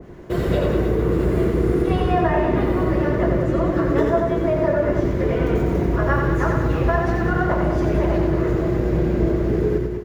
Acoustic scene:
subway